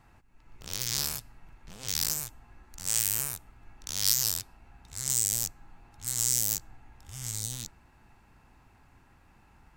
whisk handle - toothpick
scraped the edge of a metal whisk with a wooden toothpick: four times in one direction, four times in the other direction.
toothpick, scraped, scraping, MTC500-M002-s14, rubbing, whisk